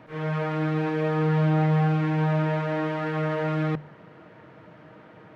06-synSTRINGS90s-¬SW
synth string ensemble multisample in 4ths made on reason (2.5)
d, 1, multisample, synth, strings